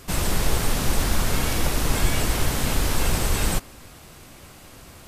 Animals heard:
Golden-crowned Kinglet, Red-breasted Nuthatch